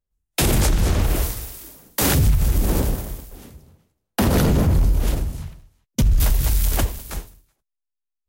Fire Magic Impact
ignite, rpg, flame, wizard, burning, impact, fire, magic, gameaudio, mage